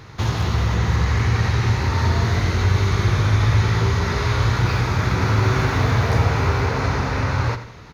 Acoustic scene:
street